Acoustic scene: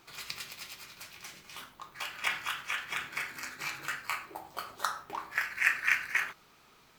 restroom